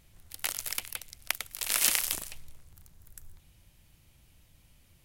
Ice Crack 6
break, crack, foley, ice, ice-crack, melt